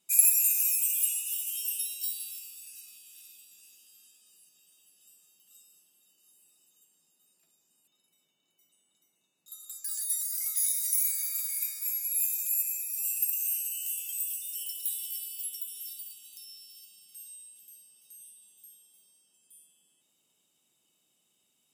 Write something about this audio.
Close-mic of a chime bar made from various size house keys, strumming from low to high pitch. This was recorded with high quality gear.
Schoeps CMC6/Mk4 > Langevin Dual Vocal Combo > Digi 003